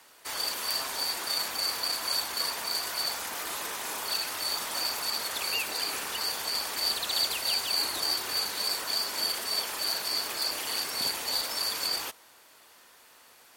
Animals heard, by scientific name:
Gryllus campestris